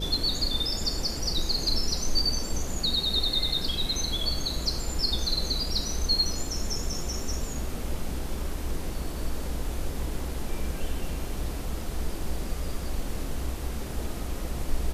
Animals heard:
Black-throated Green Warbler, Hermit Thrush, Winter Wren, Yellow-rumped Warbler